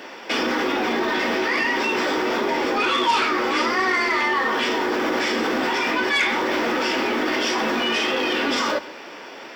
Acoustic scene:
park